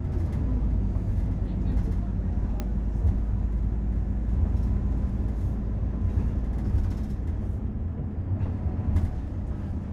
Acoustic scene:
bus